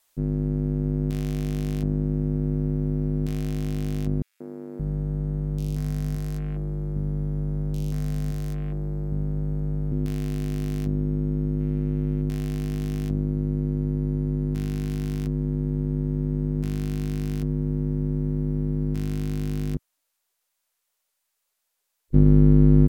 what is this
soldering station noise
various noises from a Hakko soldering station, as captured by a stereo coil pickup. every-time that the station is heating the tip, you can hear a change in the tone/hum, which creates a nice pulsating rhythm.
"circuit sniffer"-> PCM M10.
coil, soldering-station, station, interference, sniffer, coil-pickup, rhythmical, magnetic-field, electrical, rhythm, pulsating, soldering, electric